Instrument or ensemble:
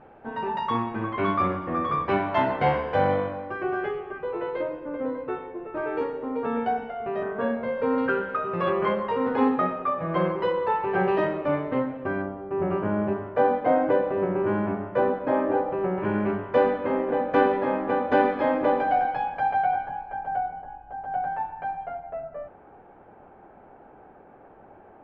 solo piano